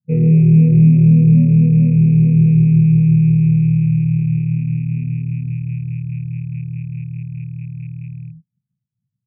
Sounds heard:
guitar, plucked string instrument, musical instrument, music